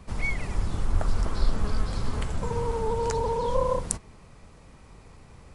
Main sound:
laughter